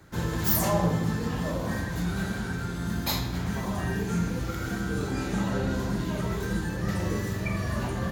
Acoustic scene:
restaurant